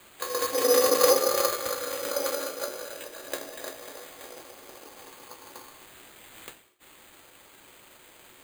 pouring bier
pouring a glas of beer
beer, glass, pouring